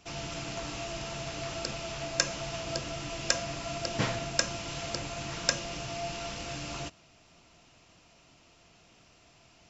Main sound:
valve